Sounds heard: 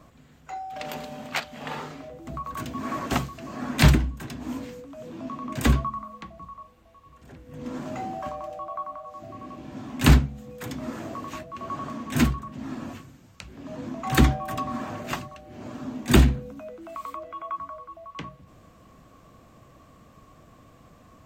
bell ringing, phone ringing, wardrobe drawer open close